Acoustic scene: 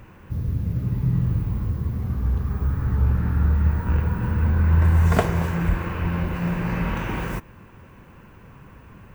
elevator